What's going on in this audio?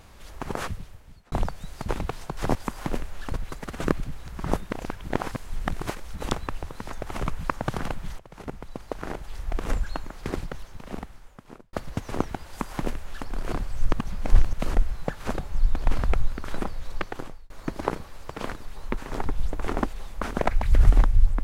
long walk on the snow
Recordered on zoom h1n man is walking on the snow road in freezing day
freezing, man, snow, walking